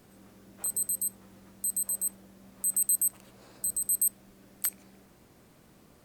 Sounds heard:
alarm